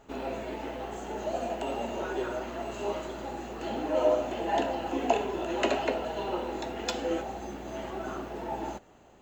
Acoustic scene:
cafe